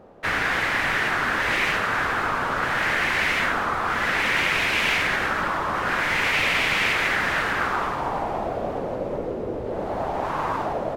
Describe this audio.
Wind - Alsa Modular Synth
White Noise --> VCF --> PCM Out
wind, naturesounds, nature